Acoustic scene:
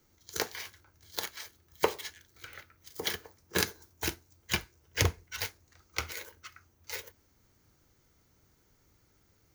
kitchen